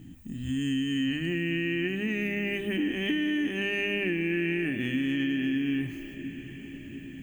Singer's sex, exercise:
male, arpeggios